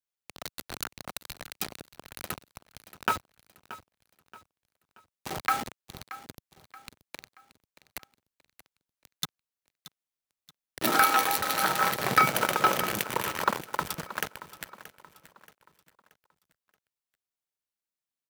Rolling Can
The same can rolling different ways.